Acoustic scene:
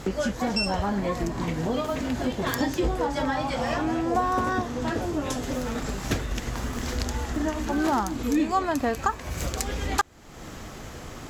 crowded indoor